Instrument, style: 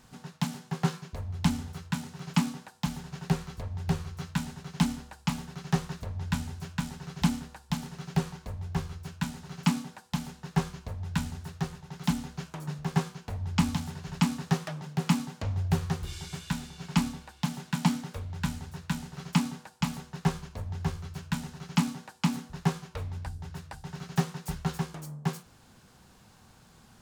drum kit, neworleans